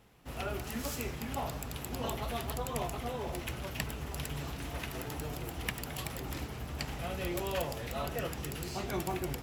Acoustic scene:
crowded indoor